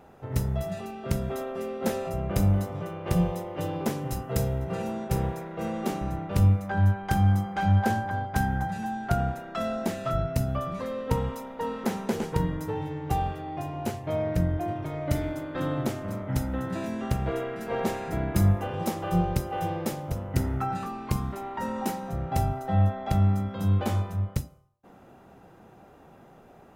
Kitchen Boogie loop 1
Improvised on 3 chords in c major, real garage boogie. tested two different piano sounds. Piano 1.